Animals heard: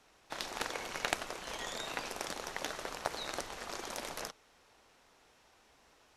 Iiwi